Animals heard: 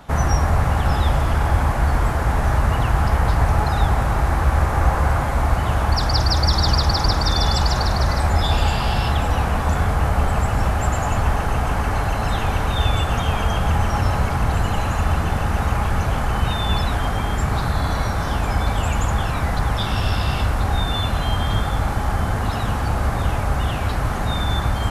Baltimore Oriole, Black-capped Chickadee, Northern Flicker, Red-winged Blackbird, Swamp Sparrow, Tufted Titmouse, White-breasted Nuthatch, Yellow-rumped Warbler